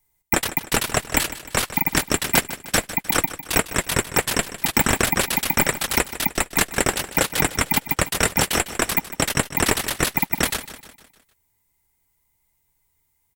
computer science polyrythm-66
Polyrhythmic performance with filtered noise in puredata.
filter, noise, polyrhythm, puredata, sample